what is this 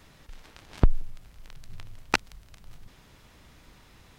The sound of a stylus hitting the surface of a record, and then fitting into the groove.
analog, needle-drop, noise, record